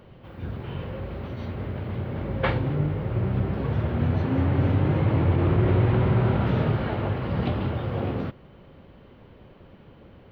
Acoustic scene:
bus